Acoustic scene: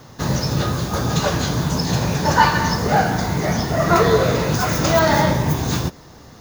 residential area